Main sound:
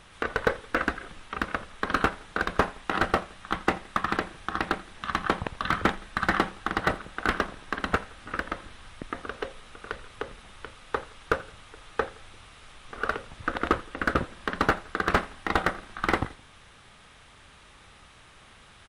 horse neigh